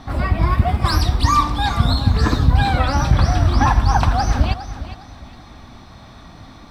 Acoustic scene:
park